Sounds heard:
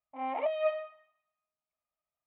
brass instrument, musical instrument, music